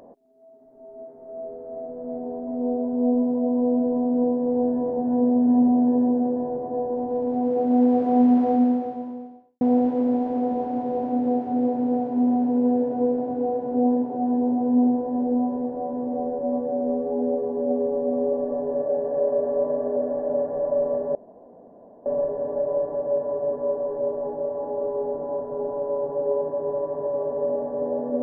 Industrial Drone From Guitar Harmonics
bow, drone, guitar, harmonics, industrial, natural, violin